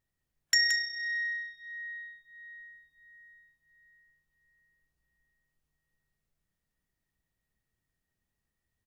Hand Bells, A#/Bb, Single
A single hand bell strike of the note A#/Bb.
An example of how you might credit is by putting this in the description/credits:
The sound was recorded using a "H1 Zoom V2 recorder" on 15th March 2016.
A, A-sharp, Bb, bells, bright, instrument, percussion, sharp, single